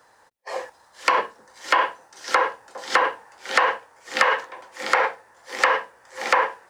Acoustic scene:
kitchen